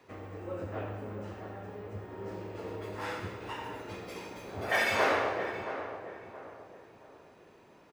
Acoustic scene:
cafe